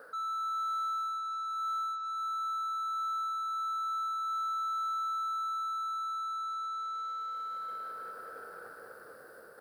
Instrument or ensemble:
vibraphone